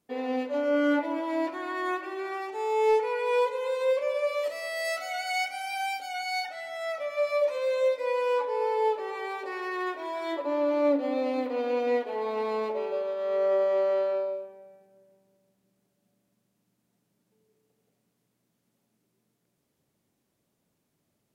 Violin Scale
A 2 Octave G Major Scale played by me (On my Violin), then Added some Church Hall Reverb in Audacity.
G-Major-Scale, Reverb, String-Instrument, Violin